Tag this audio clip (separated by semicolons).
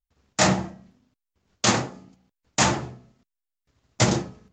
footstep; shoes; walk; metal; step; floor; foot